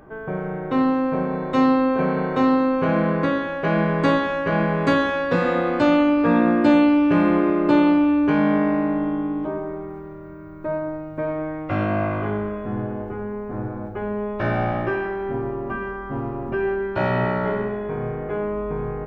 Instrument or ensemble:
solo piano